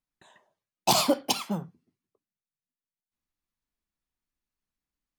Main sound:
cough